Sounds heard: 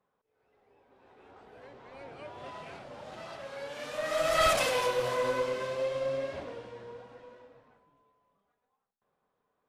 race car and auto racing, accelerating and revving and vroom, car, motor vehicle (road), vehicle, engine